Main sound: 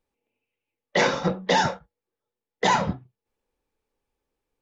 cough